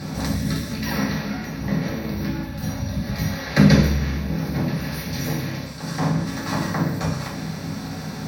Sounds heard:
door open close, footsteps, keychain